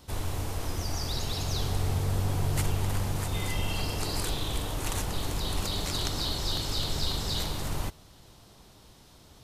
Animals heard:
Chestnut-sided Warbler, Mourning Warbler, Ovenbird, Wood Thrush